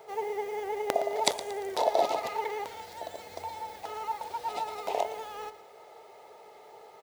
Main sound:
mosquito